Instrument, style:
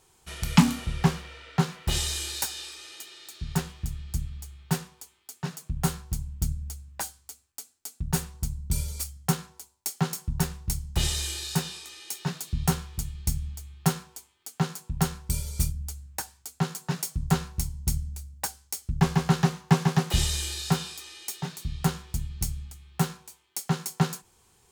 drum kit, rock